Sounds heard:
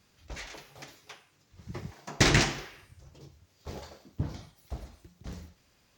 door open close, footsteps